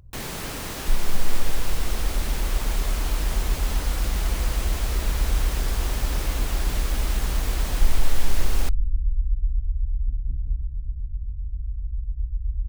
Omnious Stressing ambient noise.
Ambient, Atmosphere, bassy, Creepy, film, Horror, Metallic, Static, Stress, stressing